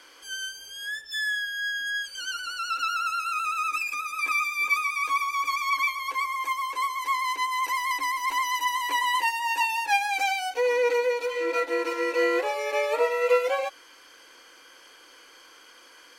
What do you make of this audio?
Violin pain
Recording of a Violin
Acoustic, Instruments, Violin